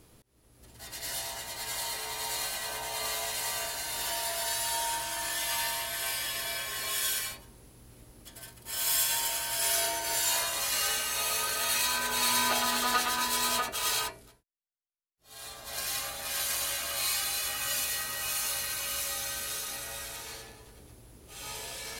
bowed saw
Using a violin bow on the back of a saw.